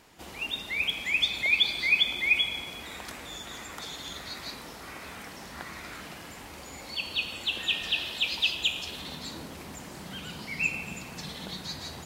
birdsong in moss valley
The sound of birds including the song thrush and blackbird in Moss Valley near Sheffield.
ambiance, ambience, ambient, atmosphere, bird, birds, bird-song, birdsong, blackbird, field-recording, forest, jordanthorpe, moss-valley, nature, sheffield, song-thrush, songthrush, south-yorkshire, spring, thrush, walk, yorkshire